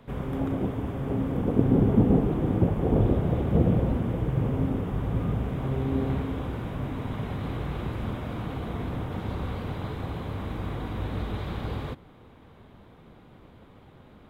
Quiet rumble of thunder in Blackheath London, recorded in stereo with an ancient Edirol R1 recorder using the built in mic.
blackheath, weather, atmosphere, thunder, rain, london